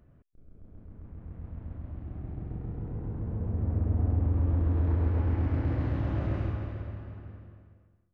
This sample is part of the "SteamPipe Multisample 1 Mechanical" sample
pack. It is a multisample to import into your favourite samples. The
sample is a sound that in the lower frequencies could be coming from
some kind of a machine. In the higher frequencies, the sound deviates
more and more from the industrial character and becomes thinner. In the
sample pack there are 16 samples evenly spread across 5 octaves (C1
till C6). The note in the sample name (C, E or G#) does not indicate
the pitch of the sound but the key on my keyboard. The sound was
created with the SteamPipe V3 ensemble from the user library of Reaktor. After that normalising and fades were applied within Cubase SX & Wavelab.